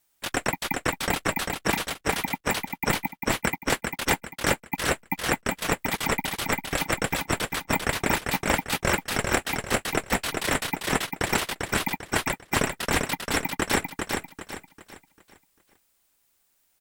computer science polyrythm-66
Polyrhythmic performance with filtered noise in puredata.
filter, noise, polyrhythm, puredata, sample